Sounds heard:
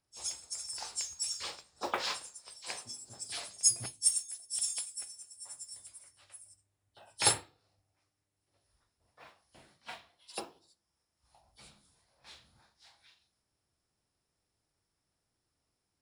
footsteps, keychain, light switch